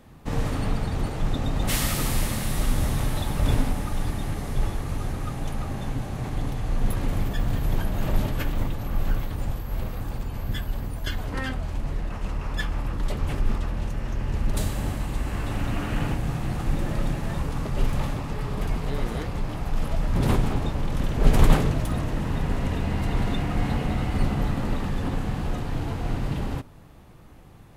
Dans un bus au Mexique
In a car in Mexico